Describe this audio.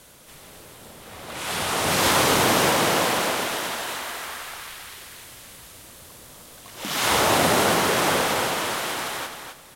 NB beach medium waves bayFundy MS
Medium perspective of rocky shoreline Bay of Fundy, Irving Nature Park, St John New brunswick. Mid summer. This is the back pair (MS) of a quad recorded with H2
bay, shore, surf, ocean, beach, rocky, waves, crashing